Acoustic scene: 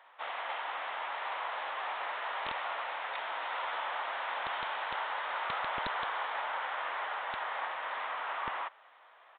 street